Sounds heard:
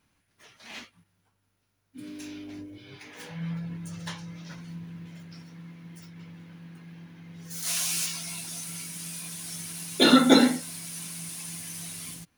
footsteps, microwave, running water